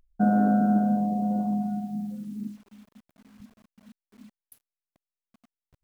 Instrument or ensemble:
harpsichord